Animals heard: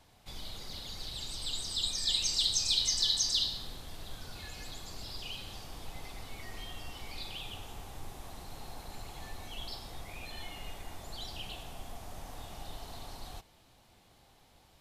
American Robin, Black-and-white Warbler, Black-capped Chickadee, Hairy Woodpecker, Ovenbird, Red-eyed Vireo, Wood Thrush